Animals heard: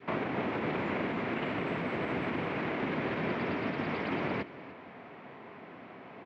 Dark-eyed Junco, Golden-crowned Kinglet, Western Tanager